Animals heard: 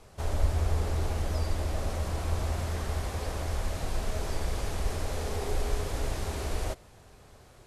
Red-winged Blackbird